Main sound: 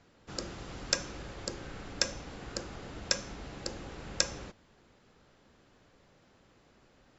valve